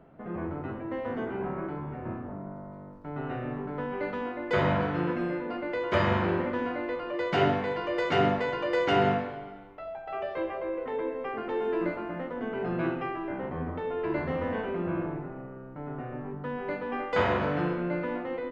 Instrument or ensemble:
solo piano